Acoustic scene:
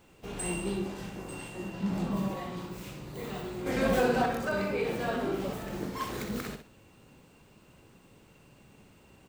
cafe